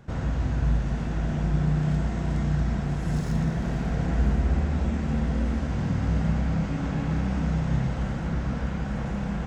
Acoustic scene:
residential area